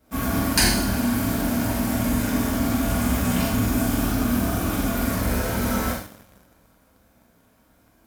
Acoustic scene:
kitchen